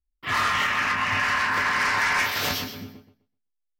robot-scream
Scary, jumpscare